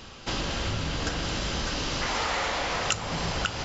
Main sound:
valve